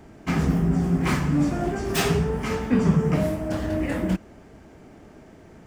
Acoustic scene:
cafe